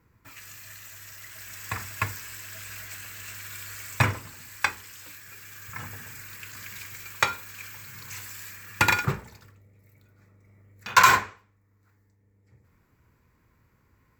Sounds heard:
cutlery dishes, running water